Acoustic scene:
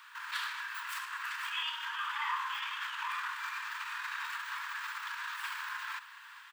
subway station